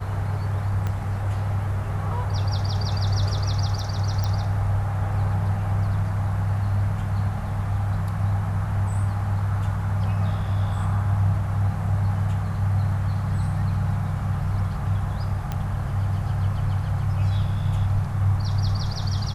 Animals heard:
American Goldfinch, American Robin, Northern Cardinal, Red-winged Blackbird, Swamp Sparrow, unidentified bird